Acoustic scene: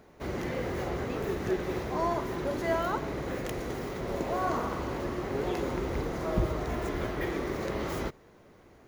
crowded indoor